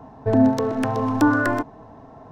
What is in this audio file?
Midnight Landing *Unfinished*
120BPM
*The complete version will bring the synths back a little and allow the percussion more presence, while also being full and complete, some sections are noted to change.*
There has been a big gap from my last upload till now, I was hoping to release something more full and complete although got caught up in my studies, So I thought I would release the unfinished version of my Death Stranding inspired Track. Props to LowRoar and Iceland for the initial inspiration.
Kojima, Sci-fi, Ambient, Music, DeathStranding, Space, Orchestra, Icelandic, violin, LowRoar, concert, video-game, Future, Harmonics, Explore, hope, Electronic, apocalypse, DontBeSoSerious, Ambience, Melody, Fiction, beyond, Piano